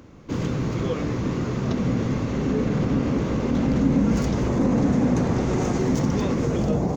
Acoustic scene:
subway